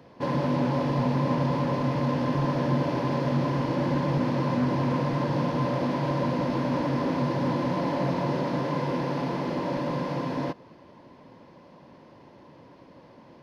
a long sound like many little bugs "working" in big wind
atmosphere, dark, drone, pad, space